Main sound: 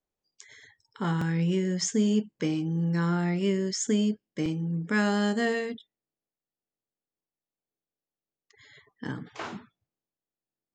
sigh